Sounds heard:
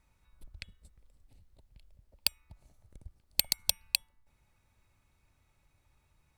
tick